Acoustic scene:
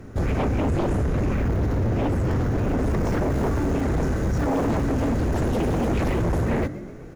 subway